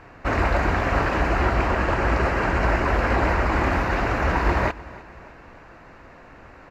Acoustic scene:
park